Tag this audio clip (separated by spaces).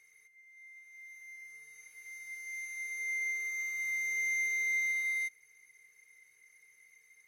edison high-pitched pad single-hit